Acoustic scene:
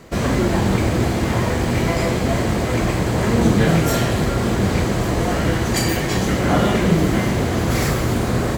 crowded indoor